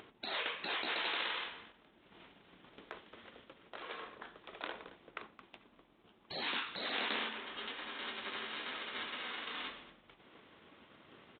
dropping a quarter on wooden floor
currency, metal, change